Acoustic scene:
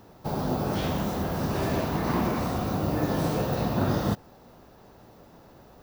elevator